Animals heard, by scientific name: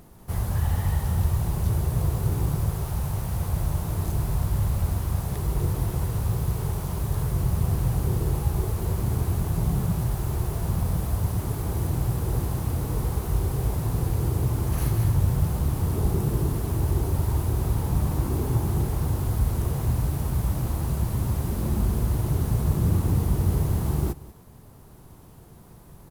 Roeseliana roeselii